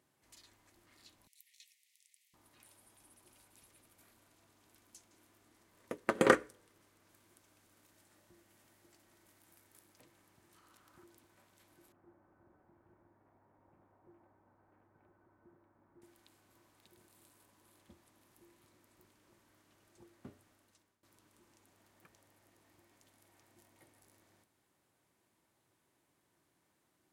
Close up recoding of something frying slowly.